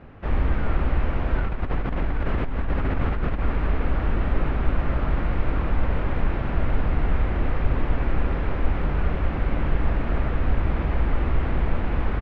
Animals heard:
American Crow